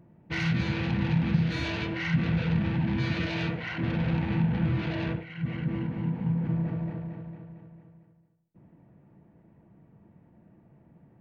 alot of processing went into this one. different sounds layered, individually processed then as a whole.